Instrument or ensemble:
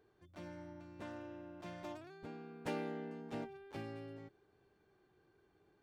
acoustic guitar